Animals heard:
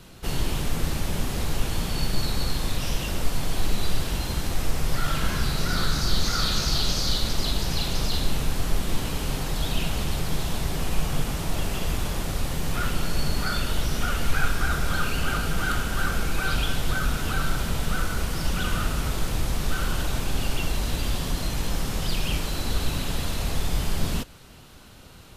American Crow, Black-throated Green Warbler, Ovenbird, Red-eyed Vireo, Winter Wren